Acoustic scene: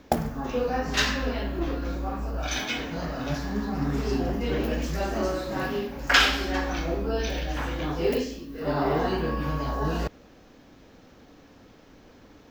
crowded indoor